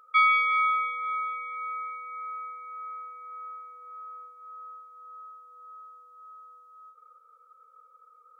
Boxing Bell
A dual mono file of a bell striking three times as at the end of a boxing round.
bout, boxing, ding-ding-ding, fight, mono, pugilism, round, three-strikes